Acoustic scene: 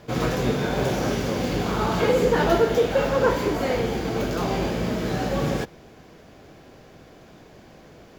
cafe